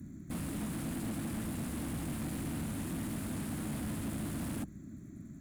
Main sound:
fan